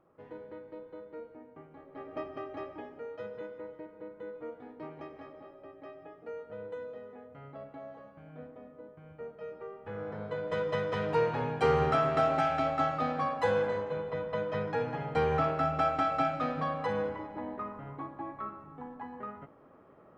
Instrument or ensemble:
solo piano